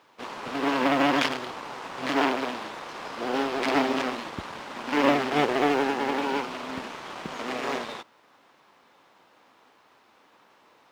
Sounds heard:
insect, wild animals, animal